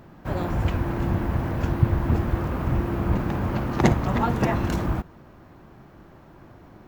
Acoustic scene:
residential area